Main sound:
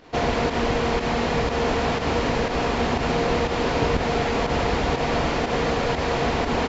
fan